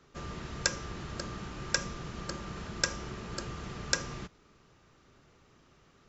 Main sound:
valve